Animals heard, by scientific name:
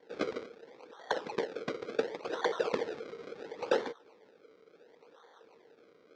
Leptodactylus podicipinus